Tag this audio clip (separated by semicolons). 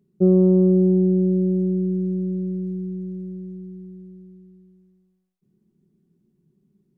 bass; electric; guitar; multisample